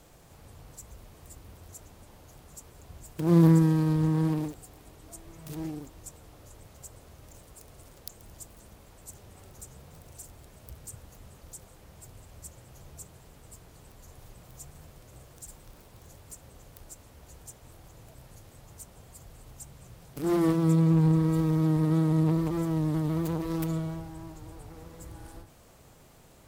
This is mono recording of a bumblebee flying from one flower to another, doing his/her regular daily job.